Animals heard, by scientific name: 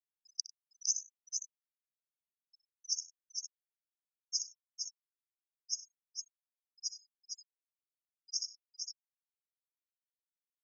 Eupholidoptera schmidti